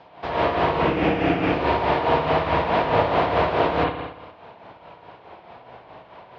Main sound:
fan